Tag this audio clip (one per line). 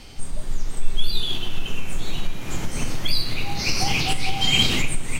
ambient
America
birds
Central
Costa
environment
field-recording
insects
jungle
monkeys
Rica